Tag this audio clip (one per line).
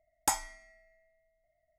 cymbal
splash
percussion
perc